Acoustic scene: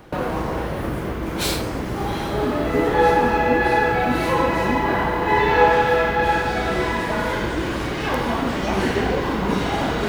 subway station